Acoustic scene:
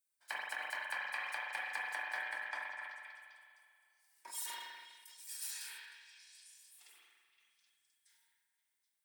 kitchen